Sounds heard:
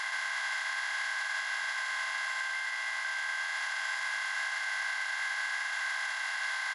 phone ringing, vacuum cleaner